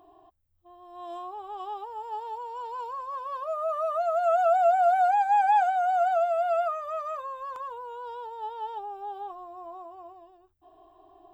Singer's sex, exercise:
female, scales